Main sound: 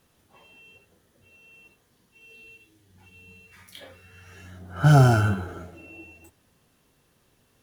sigh